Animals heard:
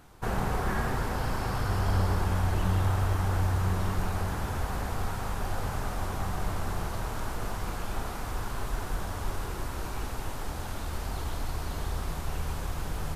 Common Yellowthroat, Pine Warbler